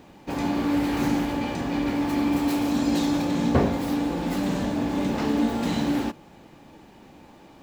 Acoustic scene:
cafe